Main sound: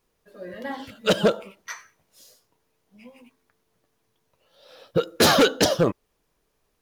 cough